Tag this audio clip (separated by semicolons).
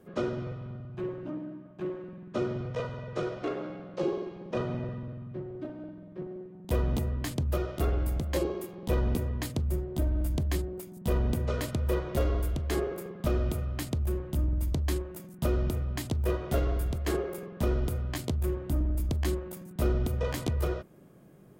Happy; Music; GarageBand; Short